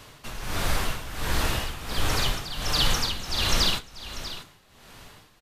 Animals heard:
American Robin, Ovenbird